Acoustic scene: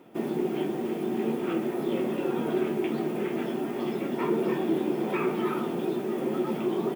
park